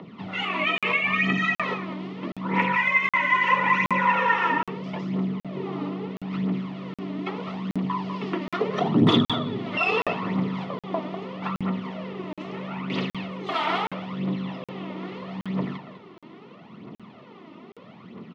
door 02 leaving
Door opening and closing with keys. Recorded with Zoom H2 in stereo.